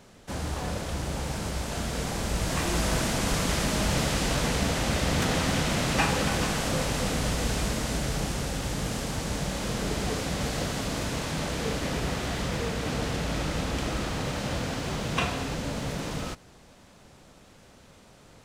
A very windy night
A very windy summer night in Maribor. Some people, cars, mostly wind in the trees and some flags hitting their poles and producing metal sounds.
field-recording, night, wind